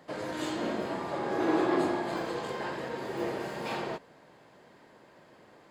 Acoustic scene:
crowded indoor